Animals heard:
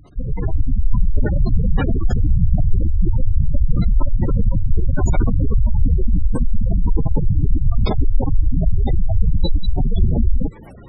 Golden-crowned Kinglet, Mountain Chickadee